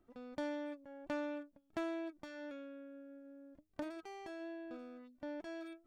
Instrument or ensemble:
acoustic guitar